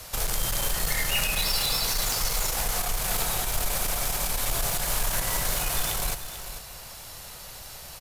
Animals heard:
Hermit Thrush, Swainson's Thrush